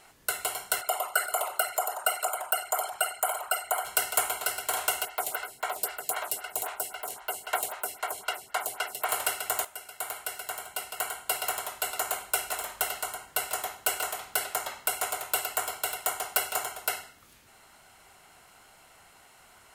CLICK RHYTHM 01
A set of rhythms created using kitchen implements. They are all unprocessed, and some are more regular than other. I made these as the raw material for a video soundtrack and thought other people might find them useful too.
beats, clicks, improvised, rhythmic